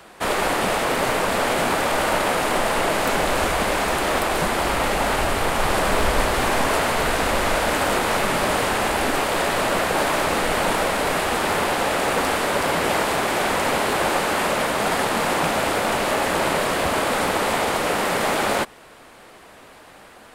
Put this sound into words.
SUBURB RIVER AMBIENCE 01
A river in a suburb closely recorded with a Tascam DR-40